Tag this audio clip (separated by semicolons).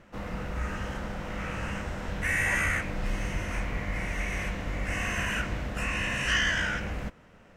birds; field-recording; ambience; city; crow; bird; atmosphere; crows; raven